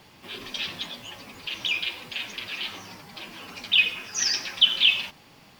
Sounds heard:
bird vocalization and bird call and bird song, bird, wild animals, animal